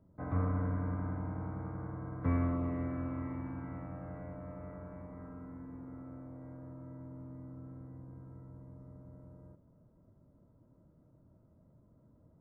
Piano sound
Fooling around on the piano. Yamaha baby grand.
piano, field-recording